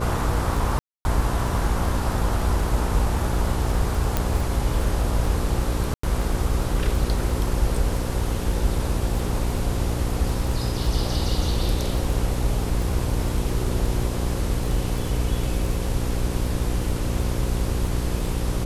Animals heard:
Northern Waterthrush